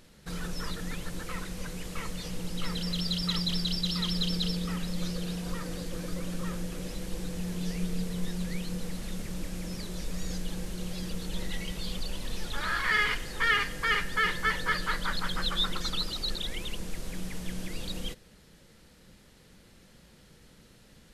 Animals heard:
Erckel's Francolin, Hawaii Amakihi, Warbling White-eye